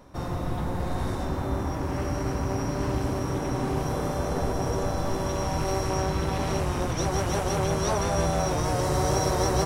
UAS Drone Pass 06
Field recording of a DJI Phantom 4 Pro flying by. Recorded with a Tascam DR-40.
drone, drone-flying-by, field-recording, flying